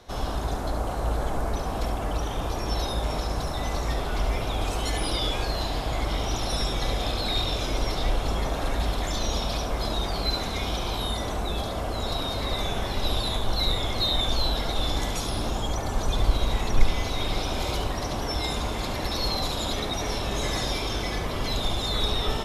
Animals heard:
unidentified bird